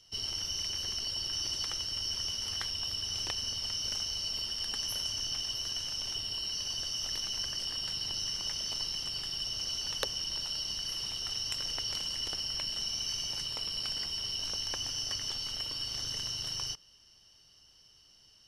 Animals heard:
White-eared Ground-Sparrow